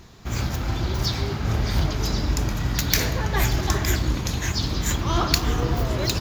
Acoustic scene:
park